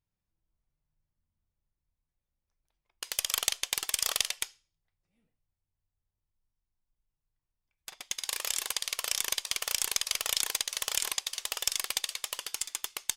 An early 1900's ratcheting noisemaker - huge thing, about a foot long! Being played here in bursts of varying lengths. Recorded with a Neumann TL103 through a MOTU 828MkII.
1920s, toy, 1930s, ratchet, clack, click